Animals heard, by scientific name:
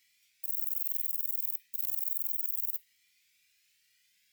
Bicolorana bicolor